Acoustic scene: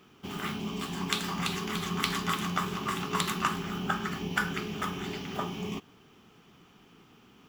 restroom